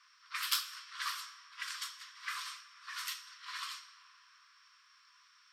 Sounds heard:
footsteps